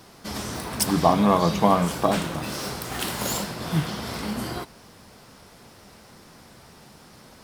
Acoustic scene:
restaurant